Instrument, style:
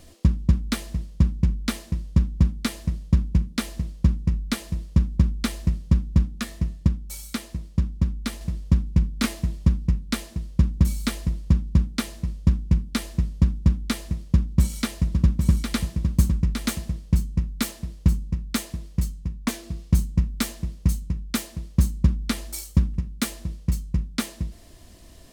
drum kit, rock